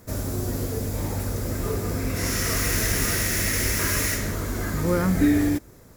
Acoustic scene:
subway station